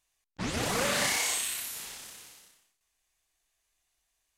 Power up machinery sound